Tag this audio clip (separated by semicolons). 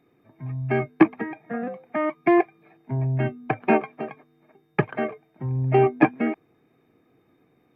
96bpm; ambient; cool; fender; funky; groovy; guitar; improvised; lofi; loop; oldtape; quantized; soul; vintage